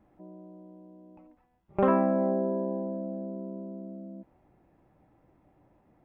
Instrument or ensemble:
electric guitar